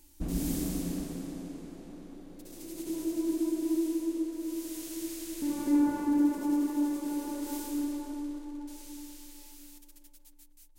space impact
an impact sound, made using NI Massive
sound, future, effect, impact, sfx